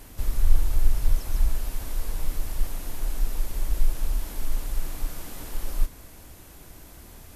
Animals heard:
American Pipit